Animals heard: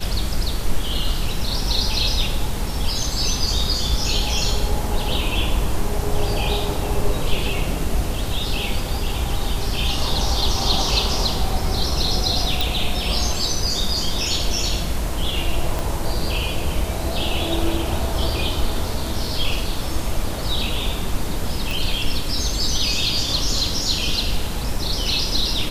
Indigo Bunting, Mourning Warbler, Ovenbird, Red-eyed Vireo